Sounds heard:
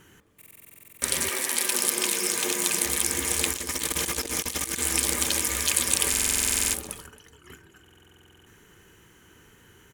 sink (filling or washing), water tap and faucet, domestic sounds and home sounds